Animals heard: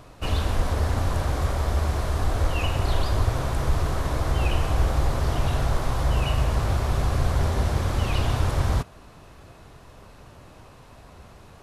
Baltimore Oriole, Red-eyed Vireo